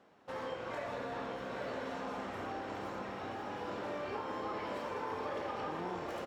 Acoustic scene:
cafe